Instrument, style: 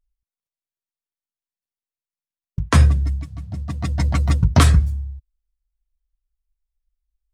drum kit, funk